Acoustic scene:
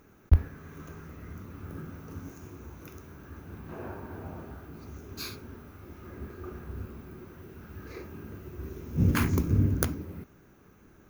elevator